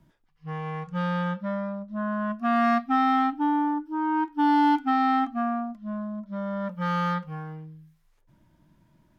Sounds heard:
wind instrument and woodwind instrument, musical instrument, music